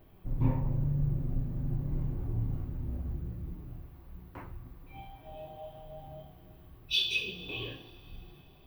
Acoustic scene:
elevator